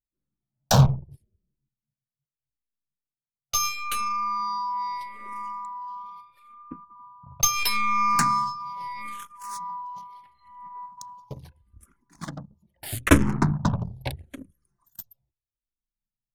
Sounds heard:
bell ringing, door open close